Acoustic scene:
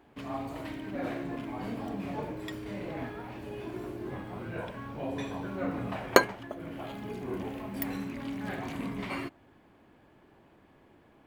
restaurant